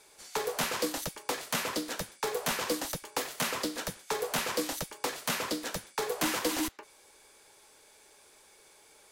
House Drum EDM Loop
A little loop I made using various synths.
Clap, Cymbal, Dance, Drum, Drums, EDM, Electro, HiHat, House, Loop, Minimal, Techno